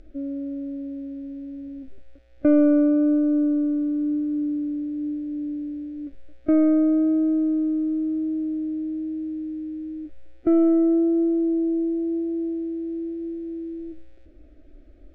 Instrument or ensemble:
electric guitar